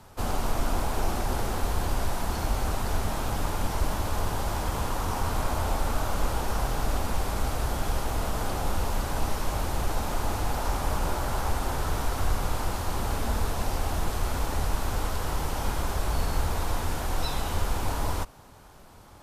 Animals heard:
Yellow-bellied Sapsucker